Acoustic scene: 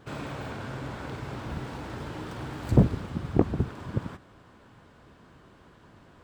street